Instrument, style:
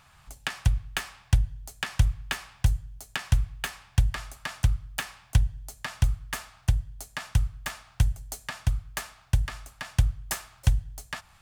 drum kit, latin